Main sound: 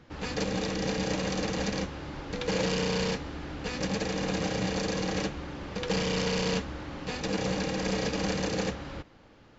slide rail